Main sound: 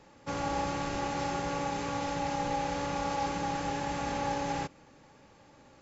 fan